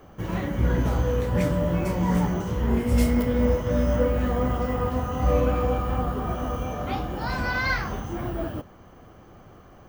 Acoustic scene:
park